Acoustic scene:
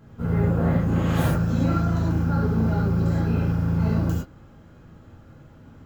car